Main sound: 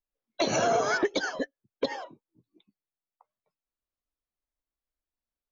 cough